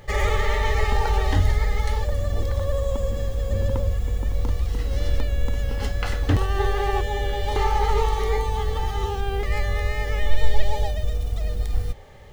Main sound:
mosquito